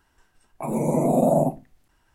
Growling Dog 2
Jack Russell Dog trying to bite something.
animal, attack, attacking, barking, bite, biting, dog, fight, fighting, Jack-russell, lurching, woof, woofing